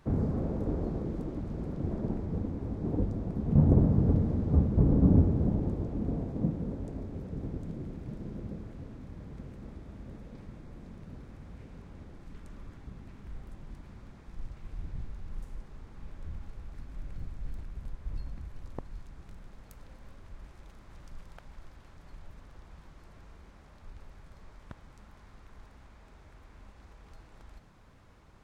Light rain and thunder claps to close off summer. The classic development of a thunder storm with the wind playing around. Recorded with a Sony PCM-M10.